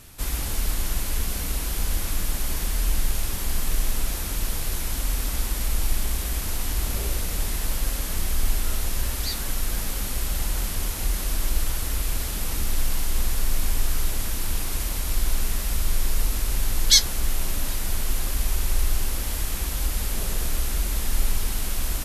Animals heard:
Hawaii Amakihi